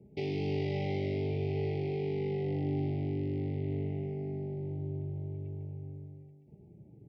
G2 Power Chord Open
Melodic, Electric-Guitar, Distortion